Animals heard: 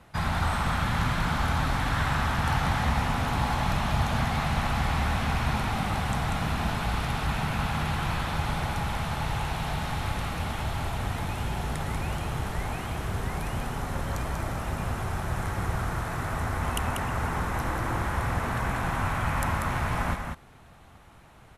American Robin, Northern Cardinal, Song Sparrow